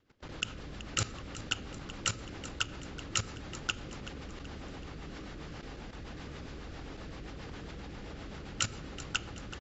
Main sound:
valve